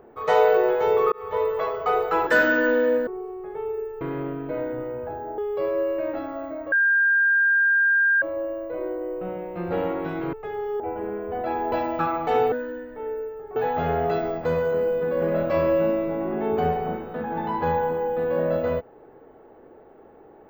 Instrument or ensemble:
solo piano